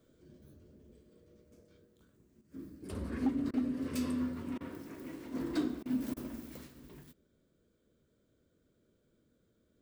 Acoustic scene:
elevator